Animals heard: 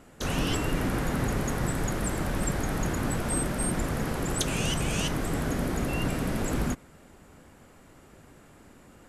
Tufted Titmouse